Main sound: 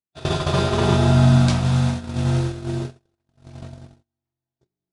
hiccup